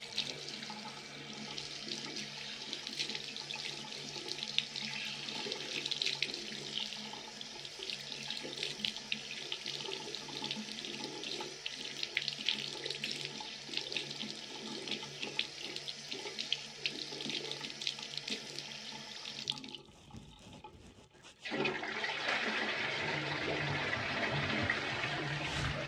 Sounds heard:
running water, toilet flushing